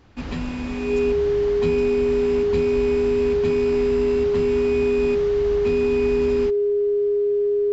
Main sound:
slide rail